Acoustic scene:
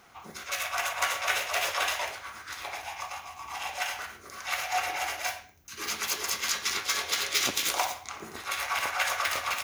restroom